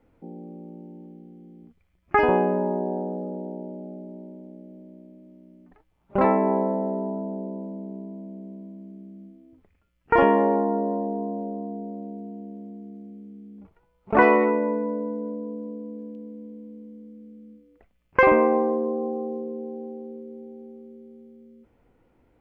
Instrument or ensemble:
electric guitar